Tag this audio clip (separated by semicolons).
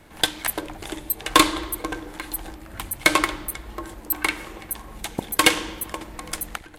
belgium; cityrings; soundscape; toverberg